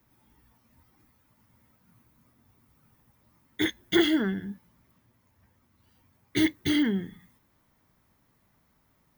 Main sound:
throat clearing